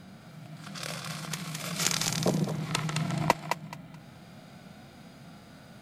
6 recordings of a small plastic first aid kit being opened and examined. Recorded with a 5th-gen iPod touch. Edited with Audacity.
case, first-aid, first, aid, kit, foley, plastic, first-aid-kit, health